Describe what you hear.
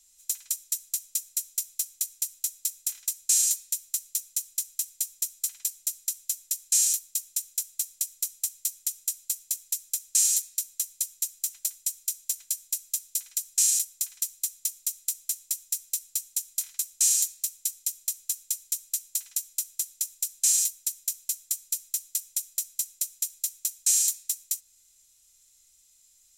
140-hi-hat loop
hihat, hi-hats, hihats, loop